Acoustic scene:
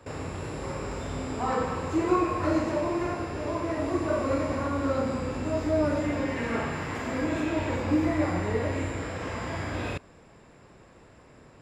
subway station